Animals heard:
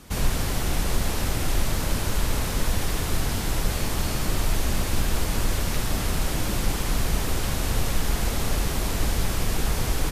Black-throated Green Warbler